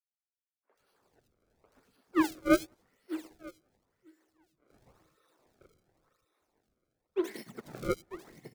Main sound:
sigh